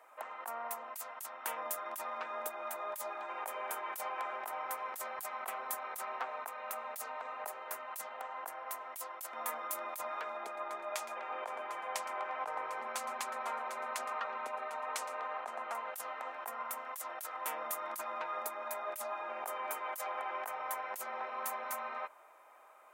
Background e-music fragment.
minimal e-music.